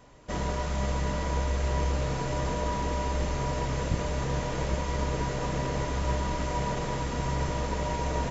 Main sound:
fan